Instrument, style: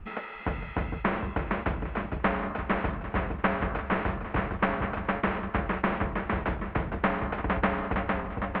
drum kit, rock